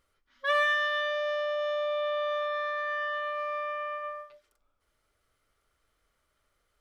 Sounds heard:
wind instrument and woodwind instrument, musical instrument, music